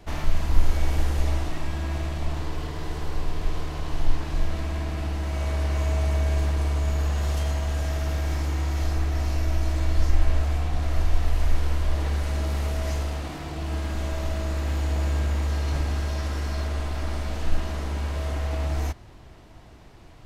A digging machine in front of an appartment plowing the ground. Recorded using Røde NT1 with wind jammer.